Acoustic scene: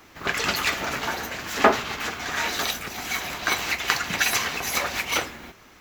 kitchen